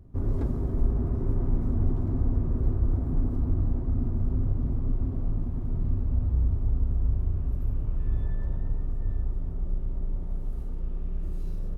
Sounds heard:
motor vehicle (road), vehicle